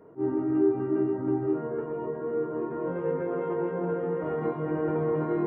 hg piano loop creator kit 90 bpm 8 beats 000
90 bpm 8 beat loop.